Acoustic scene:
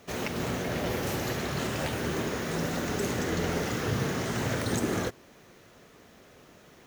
residential area